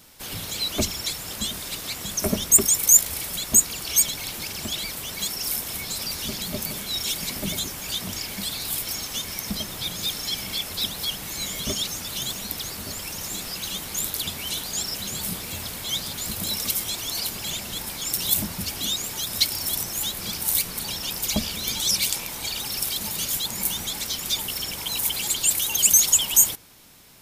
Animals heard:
Red-billed Firefinch, Red-cheeked Cordonbleu